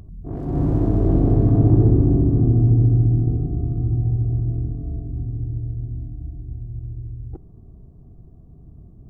deep bass rumble 3
A distant bomb or deep bass rumble sound like deep bass rumble 2 but more resonant. Part of my Atmospheres and Soundscapes 2 pack which consists of sounds designed for use in music projects or as backgrounds intros and soundscapes for film and games.
bomb, electro, music, atmosphere, rumble, synth, ambience, boom, percussion, space, dark, city, processed, sci-fi, cinematic